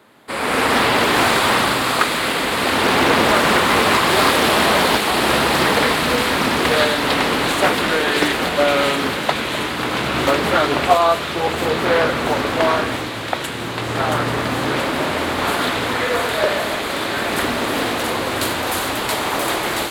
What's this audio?
Old Street - Policeman on the beat
ambiance, ambience, ambient, atmosphere, background-sound, city, field-recording, general-noise, london, soundscape